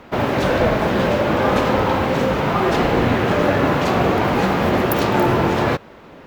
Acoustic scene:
crowded indoor